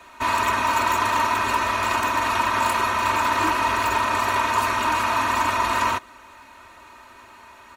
Sound of a meat grinder at the kitchen of UPF Communication Campus in Barcelona.
kitchen, meat-grinder, machinery, UPF-CS14, cooking, cafeteria, campus-upf